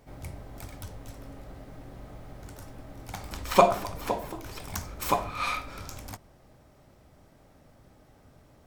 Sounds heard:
yell, shout, human voice